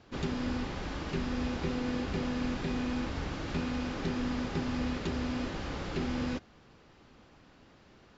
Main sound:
slide rail